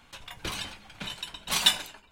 Tallrikar i diskmaskin
A sound of me putting some plates into the washingmachine.
plates, washingmachine